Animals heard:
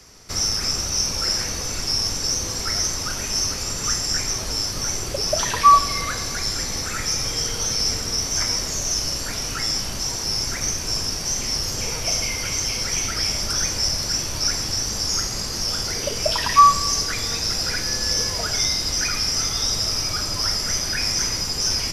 Great Antshrike, Russet-backed Oropendola, Undulated Tinamou, White-winged Becard, Yellow-margined Flycatcher, unidentified bird